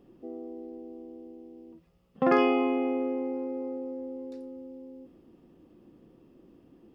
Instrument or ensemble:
electric guitar